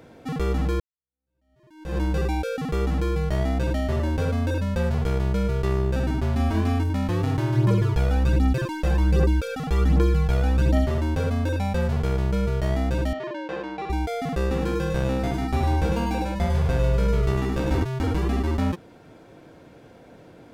Chiptune Loop Episode 04
Useful for 2d pixel games.
Thank you for the effort.
cool, original, melody, beepbox, old, tune, school, sample, 8bit, loop, sound, music, retro, effect, computer, Chiptune